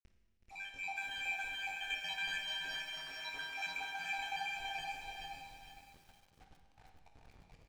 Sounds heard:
bowed string instrument, musical instrument, music